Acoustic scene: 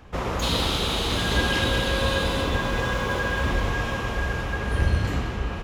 subway station